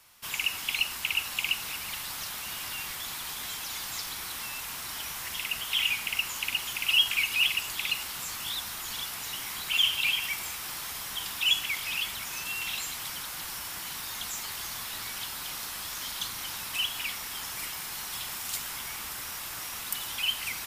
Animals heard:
Blue-naped Mousebird, Common Bulbul, Yellow-breasted Apalis